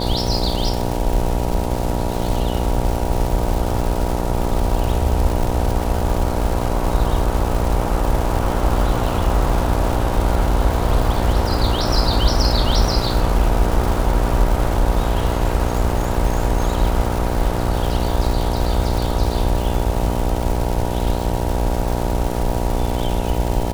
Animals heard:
Black-and-white Warbler, Black-capped Chickadee, Common Yellowthroat, Ovenbird, Red-eyed Vireo